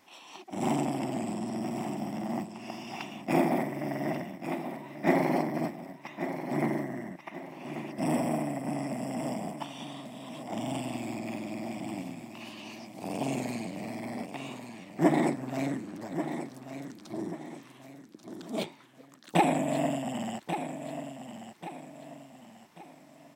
Little doggie growls angrily.